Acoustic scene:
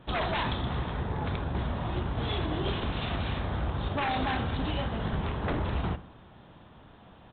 park